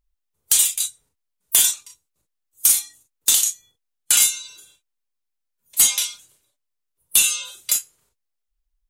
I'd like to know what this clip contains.
The sound of swords clashing
Action, Air, Battle, Sword, Weapon